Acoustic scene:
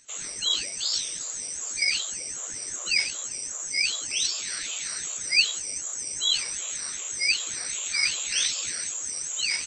park